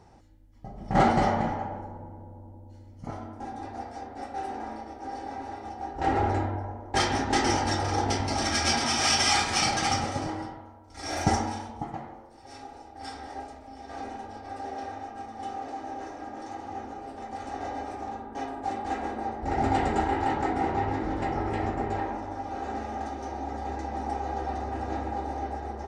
Contact mic on metal chair 3
Contact mic on metal chair 1
metal, contact-mic, scratch